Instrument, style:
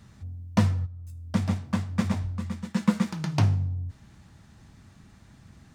drum kit, jazz